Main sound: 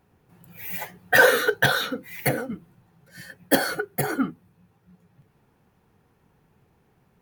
cough